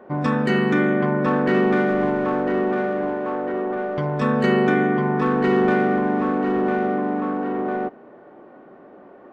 A guitar through a pitch shifter and echo. It should loop seamlessly if you're into that.